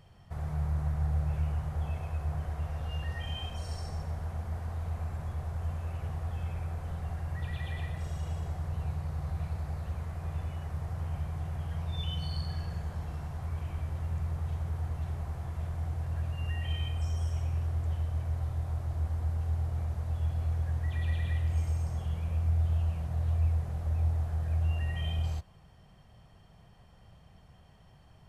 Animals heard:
American Robin, Wood Thrush